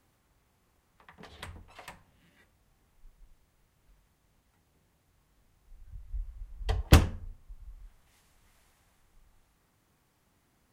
Door opened and closed
A door opened and cosed